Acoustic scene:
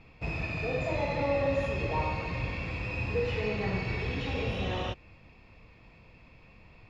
subway station